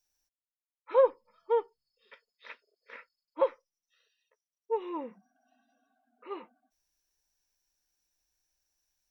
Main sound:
sniff